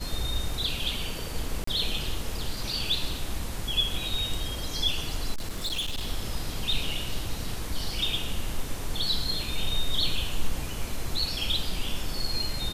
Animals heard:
Black-capped Chickadee, Chestnut-sided Warbler, Ovenbird, Red-eyed Vireo